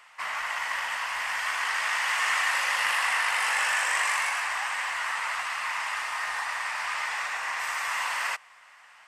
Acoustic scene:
street